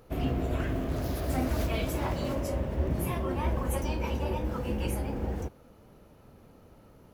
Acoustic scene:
subway